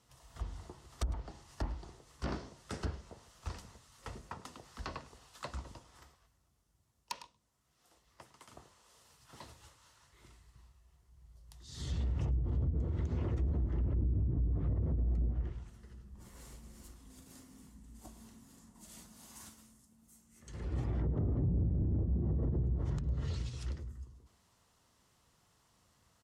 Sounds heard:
footsteps, light switch, wardrobe drawer open close